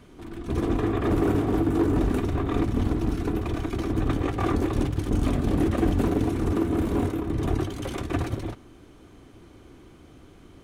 Cart Iron
A wooden book cart rolls on a rough iron library floor.
field-recording, cart